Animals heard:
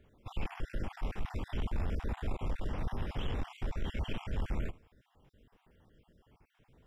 Red-eyed Vireo